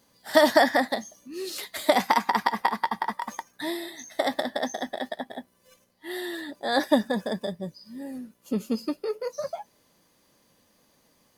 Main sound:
laughter